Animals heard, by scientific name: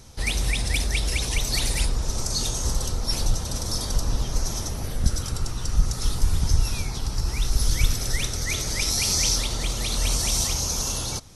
Magicicada cassini